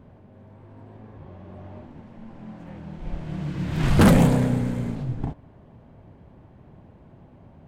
FiaGT.08.PotreroFunes.RedHotBrakes.1A
FiaGT Practice at “Potrero de los Funes” SanLuis.
The Brakes get about 700degrees when they slow-down from 260km to 80.
Oh… My Stomach…it still hurts !!